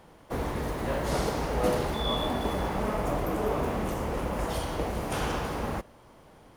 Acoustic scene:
subway station